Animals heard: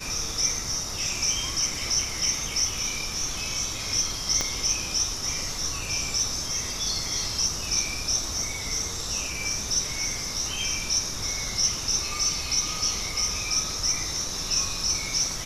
Bluish-fronted Jacamar, Chestnut-winged Foliage-gleaner, Hauxwell's Thrush, Russet-backed Oropendola, Undulated Tinamou, White-winged Becard